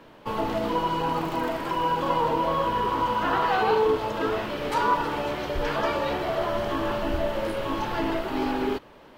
Atmo Offenbach - Barrel Organ on Frankfurter Straße
..it's March. A barrel organ player is standing in the pedestrian precinct. People walk by. Some stop to watch and listen. From time to time some kids run across shouting and laughing.
Recorded on my Zoom in stereo, live and on location in Offenbach am Main.
precinct, urban, Strassenatmo, Drehorgel, hand-organ, street, Drehleier, Atmo, backround, Fussgaengerzone, pedestrian, shopping, barrel-organ, Einkaufsstrasse, Stadtatmo, city, field-recording